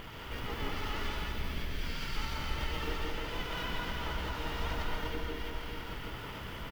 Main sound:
mosquito